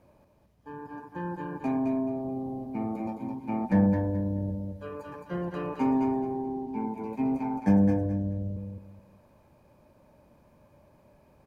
Goofy Western guitar music made with my Gibson Les Paul. I made this so it can be looped and played repeatedly.
western-music, cowboy-music, rythym, guitar, cowboy-guitar, italian-western